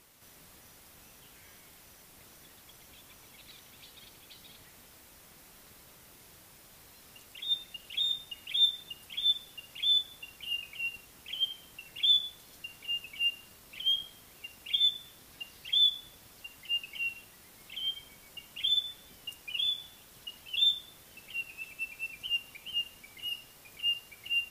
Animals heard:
Common Bulbul, White-browed Robin-Chat